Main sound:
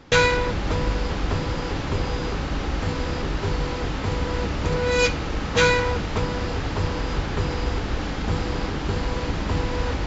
slide rail